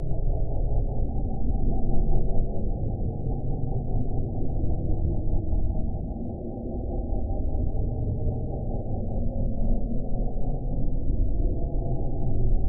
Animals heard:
Black-throated Blue Warbler, Blue-headed Vireo, Eastern Wood pewee, Red-eyed Vireo, Veery